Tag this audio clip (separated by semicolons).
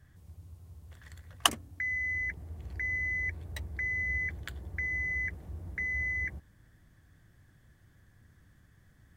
vehicle; ignition; starting; start; automobile; starting-up; engine; idle; car